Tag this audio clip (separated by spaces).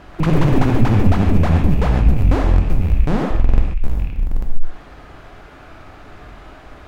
alarm digital glitch nord synthesis wind-down